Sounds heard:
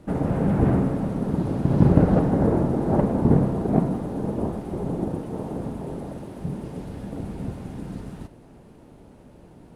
thunder, thunderstorm